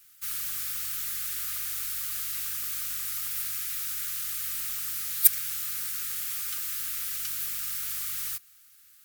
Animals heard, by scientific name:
Poecilimon affinis